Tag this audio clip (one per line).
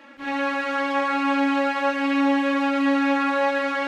2
c
multisample
strings
synth